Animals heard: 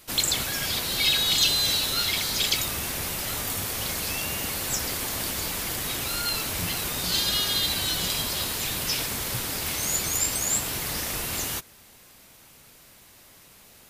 Red-cheeked Cordonbleu